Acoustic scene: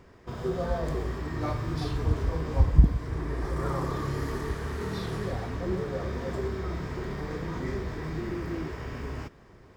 residential area